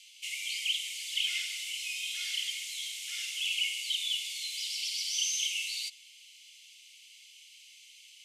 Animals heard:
American Crow, Black-throated Blue Warbler, Eastern Wood pewee, Red-eyed Vireo, Rose-breasted Grosbeak